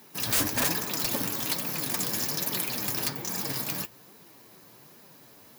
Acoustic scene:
kitchen